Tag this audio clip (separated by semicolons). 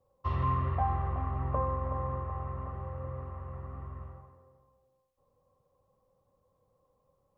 computer; jingle; music; start-up; startup